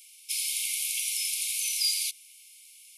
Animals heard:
Red-winged Blackbird